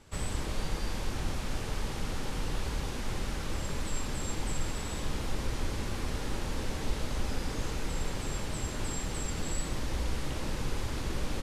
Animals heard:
Black-throated Green Warbler, Golden-crowned Kinglet